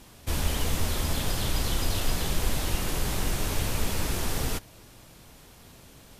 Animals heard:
Ovenbird, Red-eyed Vireo